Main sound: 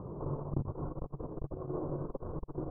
mosquito